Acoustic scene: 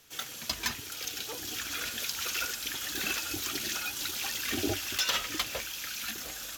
kitchen